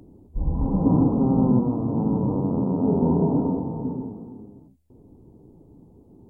A groaning phantom is at your elbow!
demon, scary, haunted, horror, fear, evil, ghostly, ghost, fearful, moaning, groan, nightmare, devil, eerie, phantom, spooky, hell, undead, haunting, ghoul, wheeze, breath, paranormal, zombie, monster, groaning, creepy, possessed, moan